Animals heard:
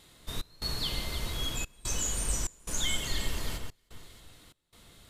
Blackburnian Warbler, Blue-headed Vireo, Eastern Wood pewee, Hermit Thrush, Wood Thrush